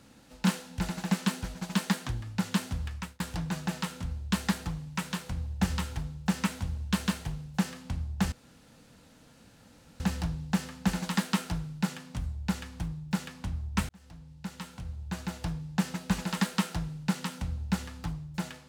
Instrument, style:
drum kit, latin